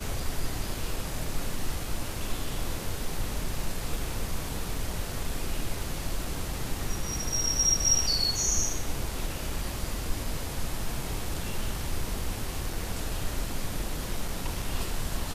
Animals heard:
Black-throated Green Warbler, Red-eyed Vireo